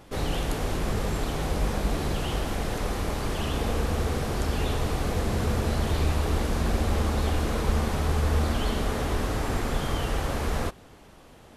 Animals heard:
Red-eyed Vireo